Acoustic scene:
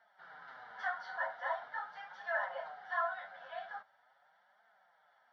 subway